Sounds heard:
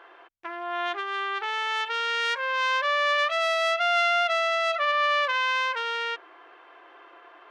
trumpet, brass instrument, musical instrument, music